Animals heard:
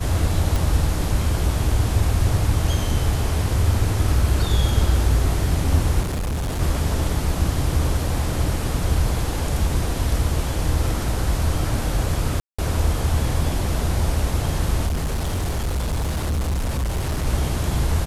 Blue Jay